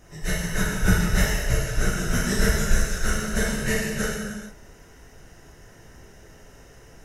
Male Fast Breathing 01
fast, human